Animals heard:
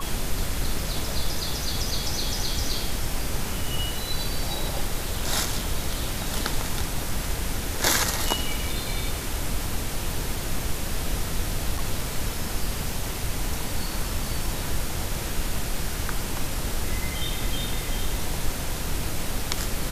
Black-throated Green Warbler, Hermit Thrush, Ovenbird